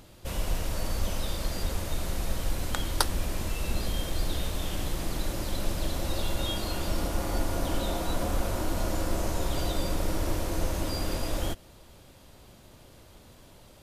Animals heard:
Black-throated Green Warbler, Blackburnian Warbler, Blue-headed Vireo, Hermit Thrush, Ovenbird